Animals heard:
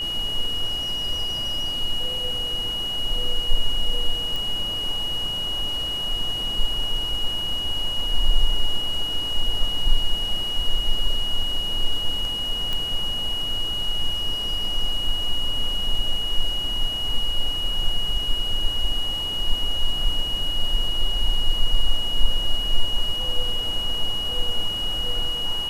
Yellow-rumped Warbler